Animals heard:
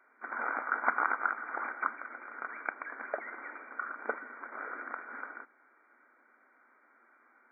Apapane, Iiwi